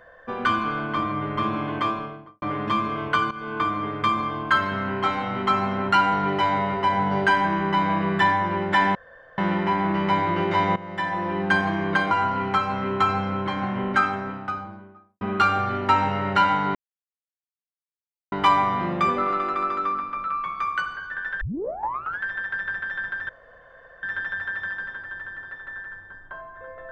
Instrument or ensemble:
solo piano